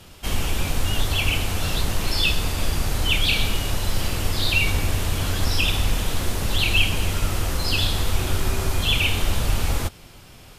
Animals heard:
Hermit Thrush, Red-eyed Vireo